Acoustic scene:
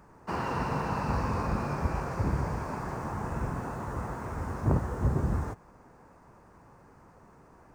street